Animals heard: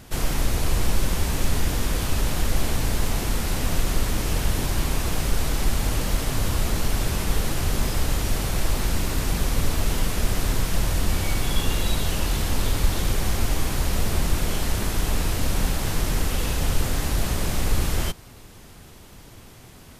Hermit Thrush, Ovenbird, Red-eyed Vireo